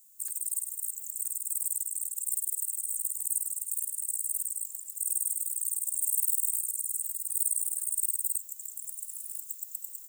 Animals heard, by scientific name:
Tettigonia viridissima